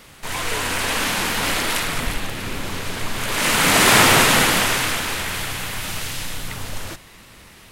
santorini waves 1
Recorded in Santorini, 10 m from the shore. You can hear some voices and some boat.
shore, santorini, boat